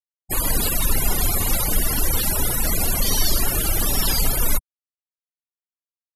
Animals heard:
Hawaii Amakihi